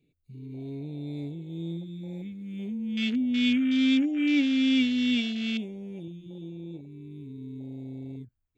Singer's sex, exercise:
male, scales